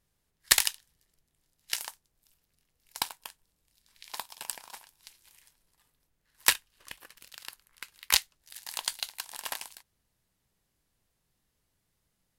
Cracking/Crunching, A
Raw audio created by crunching up prawn crackers close to the recorder. You might be able to use it for bones breaking, but it will probably need some editing on your part.
An example of how you might credit is by putting this in the description/credits:
The sound was recorded using a "H1 Zoom recorder" on 9th January 2016.